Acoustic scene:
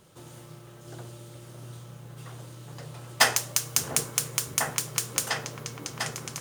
kitchen